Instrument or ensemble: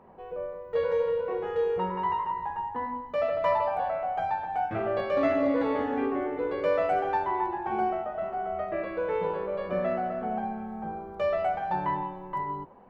solo piano